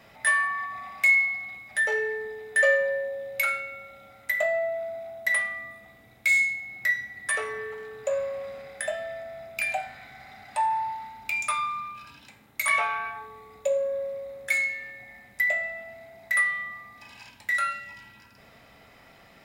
20160619 music.box.37
Noise of winding up, then a music-box plays a - slightly out of tune - version of the Lourdes Hymn. Sennheiser MKH 60 + MKH 30 into Shure FP24 preamp, Tascam DR-60D MkII recorder. Decoded to mid-side stereo with free Voxengo VST plugin.
At first I thought it was a Fatima hymn but I was wrong.
melancholy, music-box, hymn, mechanical-instrument, toy, catholic, musical, winding, historical, sound-museum, church, jingle, antique, old